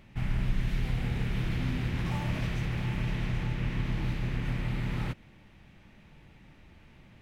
This is a sound imagination of sex astral
atmosphere, astral, sex